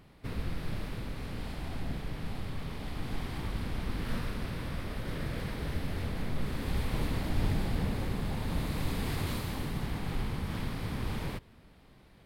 porto 22-05-14 10am sea recorded from a distance
Breaking waves recorded from a 100m distance. Some engines and birds can be heard
water, binaural, sea-side, sand, waves, atlantic, sea, rock, storm, wind, tide, ocean, beach, wave, surf, field-recording, spring